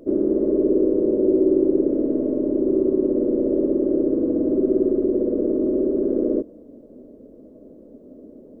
Made from scratch in Audacity. Started with a generated 'pluck' and expanded from there. I think it has a bit of Doctor Who TARDIS interior background sound effect about it.
hum, space-ship-interior